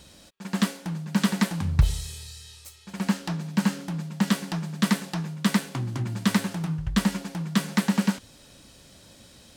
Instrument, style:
drum kit, soul